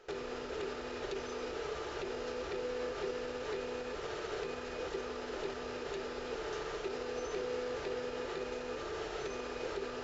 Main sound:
slide rail